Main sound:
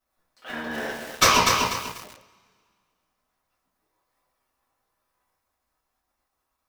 sneeze